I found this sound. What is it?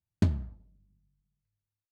Floor Tom - sample from handmade Highwood Kit, recorded with a Sennheiser MD421
14-md421-rock-acoustic-kit, drum, floor, highwoord, tom